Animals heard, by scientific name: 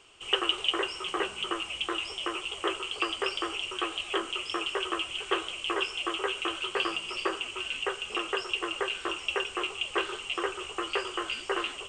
Boana faber, Dendropsophus minutus, Physalaemus cuvieri, Scinax perereca, Sphaenorhynchus surdus